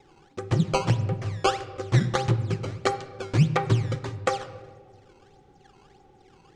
dholak indian sound
85bpm, loop, dholak